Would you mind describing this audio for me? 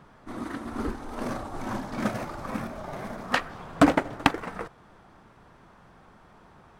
skateboarders attempting tricks - take 05
grinding, skateboard-trucks, wheels